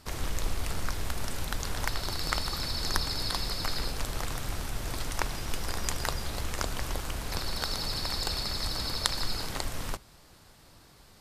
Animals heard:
Dark-eyed Junco, Yellow-rumped Warbler